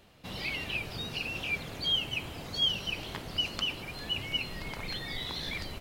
Full-Chorus
Dawn chorus on a windy morning, on Cumberland Campsite in Fort Augustus.
birds, bird-song, dawn-chorus, field-recording